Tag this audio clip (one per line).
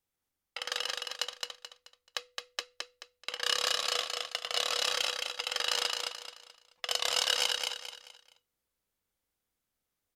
percussion
glass
flickr
marble